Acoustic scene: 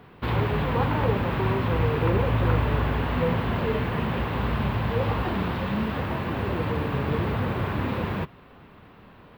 residential area